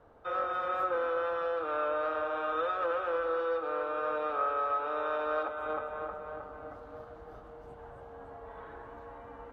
Call to prayer (Khan El Khalili rooftop)
Evening call to prayer recorded from a rooftop cafe in Khan El Khalili, Egypt
El, Khan, mosque